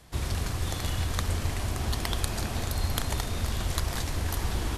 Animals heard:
Black-capped Chickadee, Red-eyed Vireo